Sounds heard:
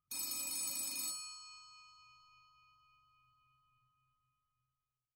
telephone, alarm